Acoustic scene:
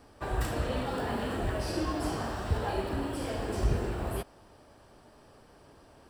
crowded indoor